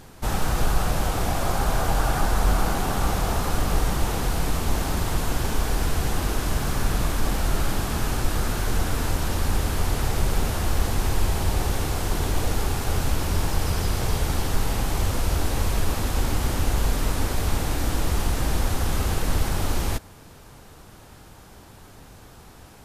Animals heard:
Yellow-rumped Warbler